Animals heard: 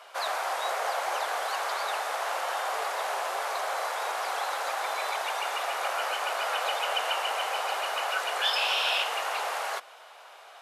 American Goldfinch, Northern Flicker, Red-winged Blackbird